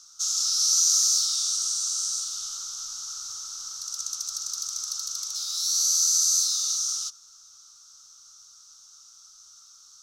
Male Cicada Close Up Mating Calls with Chorus in Background
Field recording of male cicada mating song recorded at Keystone State Park in Pennsylvania, USA in June 2019.